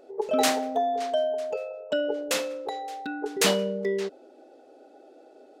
Cminor ballad (80pbm)
ballad, loop, loopable, melody, piano, sample